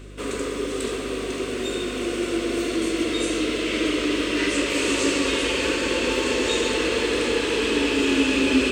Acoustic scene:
subway station